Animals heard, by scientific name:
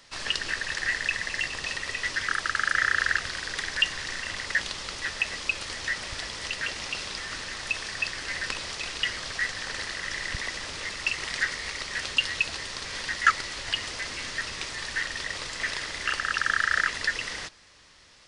Boana bischoffi, Elachistocleis bicolor, Sphaenorhynchus surdus